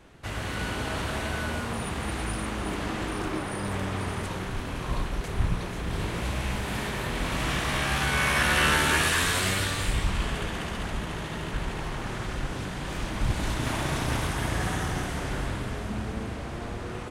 street-BCN
The streets of Barcelona. sounds of cars, scooters and people talking.
barcelona, street, field-recording